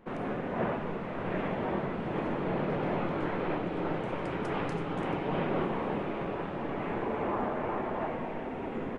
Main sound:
airplane